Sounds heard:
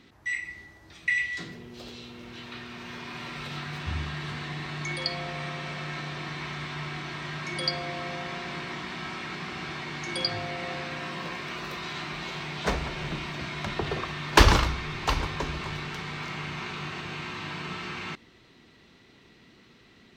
microwave, phone ringing, window open close